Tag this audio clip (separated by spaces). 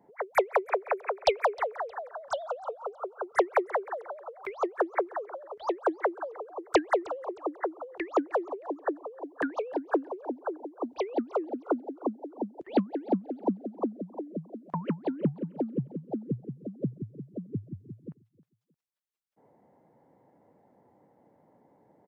aliens computer laser ship space weird